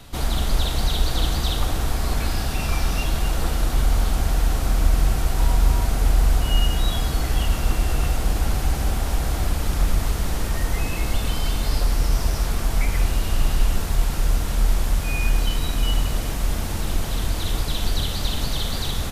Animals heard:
Hermit Thrush, Northern Parula, Ovenbird, Red-winged Blackbird